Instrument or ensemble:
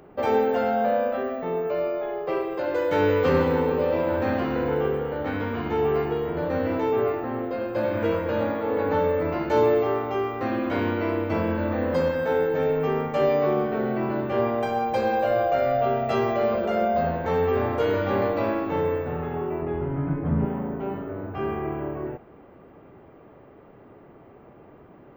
solo piano